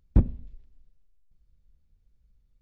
Large piece of wood being dropped 04
Large maple log being dropped on a concrete floor